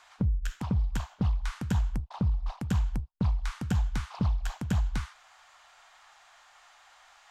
A noisy techno loop with claps and finger snaps and funky kicks added.